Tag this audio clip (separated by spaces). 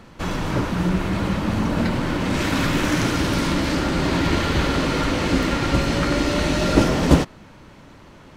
street tram tramway city russia streetcar transport field-recording traffic